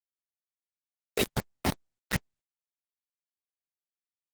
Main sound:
cough